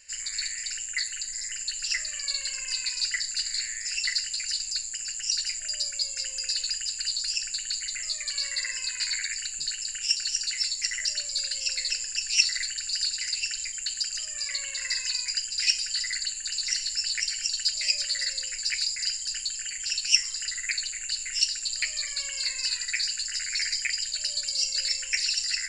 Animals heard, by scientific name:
Dendropsophus minutus, Dendropsophus nanus, Leptodactylus podicipinus, Physalaemus albonotatus, Pithecopus azureus, Scinax fuscovarius